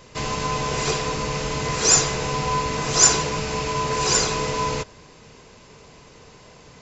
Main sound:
slide rail